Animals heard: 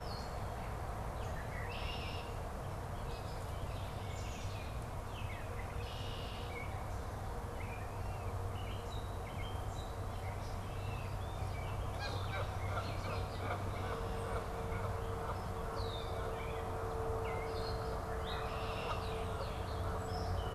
Canada Goose, Gray Catbird, Red-winged Blackbird